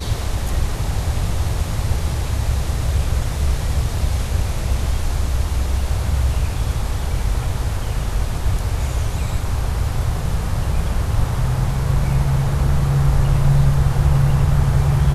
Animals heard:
Ovenbird